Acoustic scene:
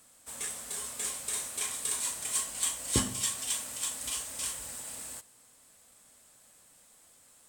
kitchen